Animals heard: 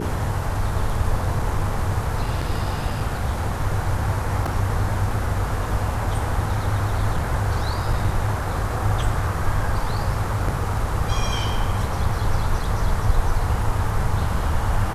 American Goldfinch, Blue Jay, unidentified bird